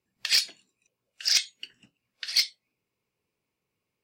Sword Unsheath
Unsheathing sounds x3.
Made with a dagger i have got at home & its sheath.
Not high quality, but enough for my application.
May be useful to someone.
Battle, Combat, Dagger, Medieval, Ready, Sword, Unsheath, War, Weapon